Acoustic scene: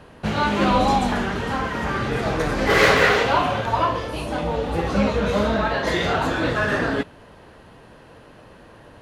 cafe